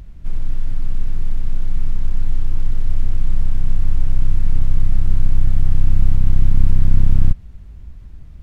long sweep up fx 4
long sweep up fx usefull for film music or sound design. Made with the synth Massive, processed in ableton live.
Enjoy my little fellows
tension, white, uplifter, sound-design, sfx, ambient, fx, effect, pad, up, noise, long, sci-fi, strange, sweep, electronic, synth, atmosphere